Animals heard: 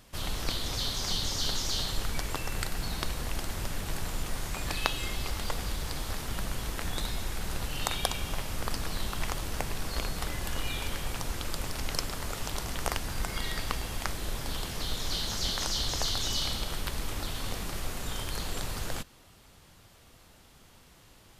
Blackburnian Warbler, Blue-headed Vireo, Ovenbird, Wood Thrush